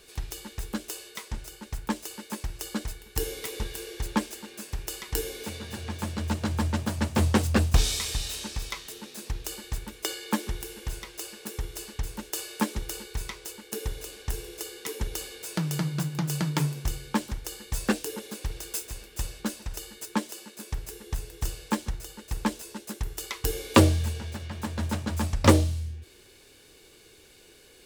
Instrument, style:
drum kit, afrocuban